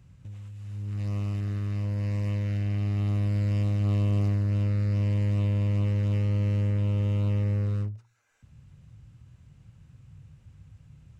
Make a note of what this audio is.
A long subtone concert G on the alto sax.
howie, sax, g, subtone, smith